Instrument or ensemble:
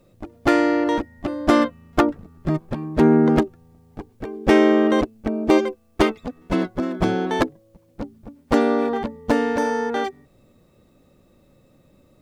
acoustic guitar